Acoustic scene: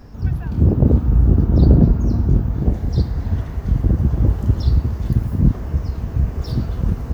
park